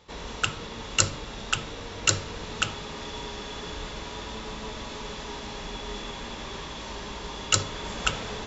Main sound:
valve